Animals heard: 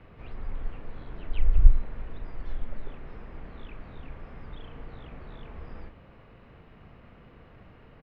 Eurasian Skylark, Hawaii Amakihi